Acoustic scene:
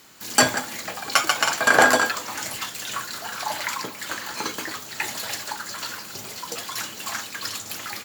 kitchen